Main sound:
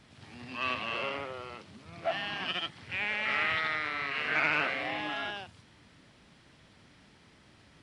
sheep or goat bleat